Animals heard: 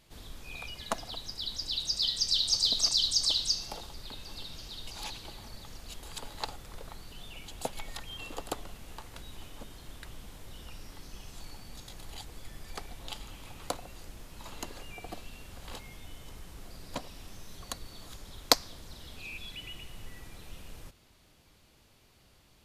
Black-throated Green Warbler, Eastern Wood pewee, Ovenbird, Red-breasted Nuthatch, Red-eyed Vireo, Wood Thrush